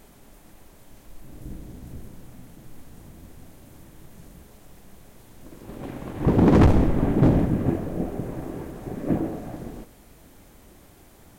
rain thunder2
thunderstorm, thunder-roll, thunder-storm, thunder, strike, storm, field-recording, lightning, thunder-clap, rain, weather